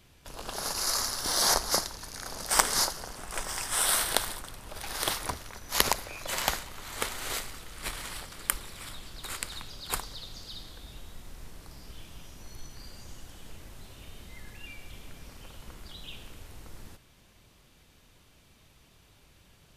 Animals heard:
Black-throated Green Warbler, Ovenbird, Red-eyed Vireo, Wood Thrush